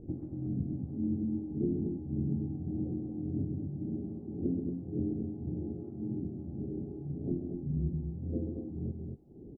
cloudcycle-cloudmammut.02
space, drone, divine, ambient, evolving